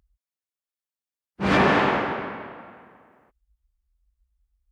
bad things coming
A roomy hit, metal clanging in a dungeon.
anticipation, Evil, hit, premonition, underground